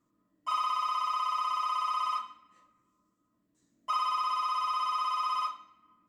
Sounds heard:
bell ringing